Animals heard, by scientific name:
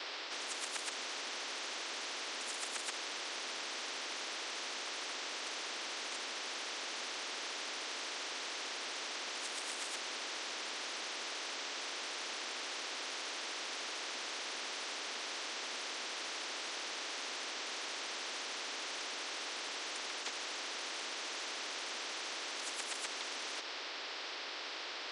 Parnassiana chelmos